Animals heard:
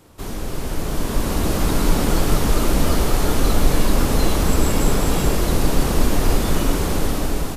Golden-crowned Kinglet, Winter Wren